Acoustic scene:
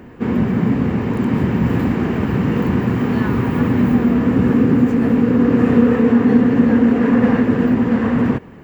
subway